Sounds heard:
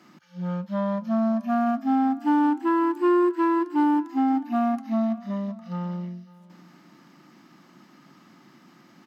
wind instrument and woodwind instrument, musical instrument, music